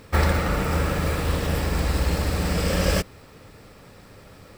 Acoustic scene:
car